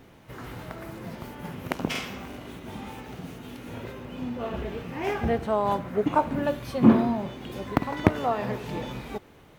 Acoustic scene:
cafe